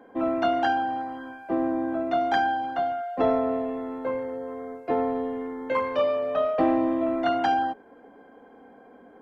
Lofi Piano Loop Cmaj 70 BPM
Cmaj, hiphop, melody, music, pack, packs, pianos